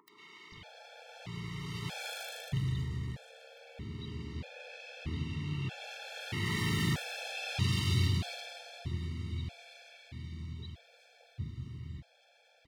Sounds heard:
motorcycle, traffic noise and roadway noise, motor vehicle (road), vehicle